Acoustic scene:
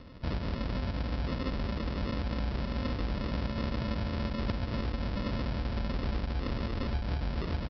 park